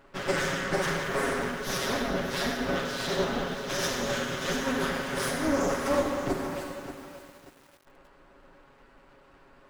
Baby Zombie
I reversed my voice and pitched it so that it sounds like newborn's zombie like.
child, baby, infant, newborn, kid, cry, unhappy, scream, ambient, crying, ghost, dark, horror